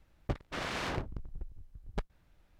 The sound of the stylus jumping past the groove hitting the label at the center of the disc.